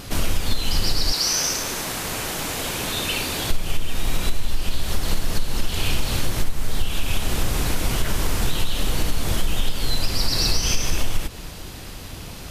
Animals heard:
Black-throated Blue Warbler, Eastern Wood pewee, Red-eyed Vireo